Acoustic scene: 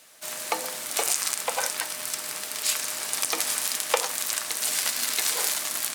kitchen